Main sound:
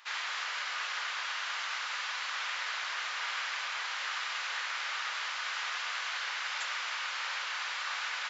fan